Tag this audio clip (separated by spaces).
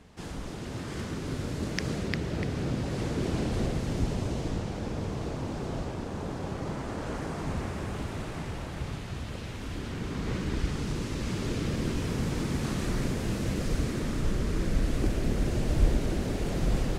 beach field-recording ocean water waves